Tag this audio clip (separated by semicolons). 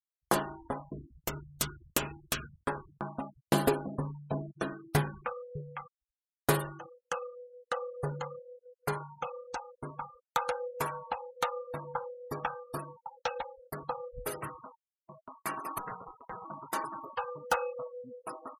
bin; garbage; plate; sheet; trash